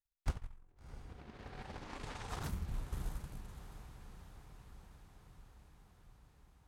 Mage FireBall Skill
Pyroblast, spell, effect, mage, Flamestrike, Blast, flame, Ignite, burn, fire, fireball, burning, Scorch